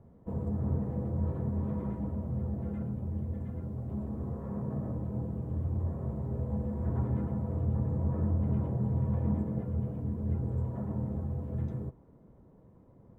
GGB 0319 suspender NE63SW
Contact mic recording of the Golden Gate Bridge in San Francisco, CA, USA at NE suspender cluster 63, SW cable. Recorded February 26, 2011 using a Sony PCM-D50 recorder with Schertler DYN-E-SET wired mic attached to the cable with putty. This seems to be the center of the bridge and the sound here is consistent across two different soundwalk sessions.